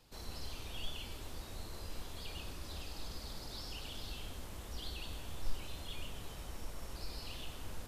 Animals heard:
Dark-eyed Junco, Eastern Wood pewee, Red-eyed Vireo, Winter Wren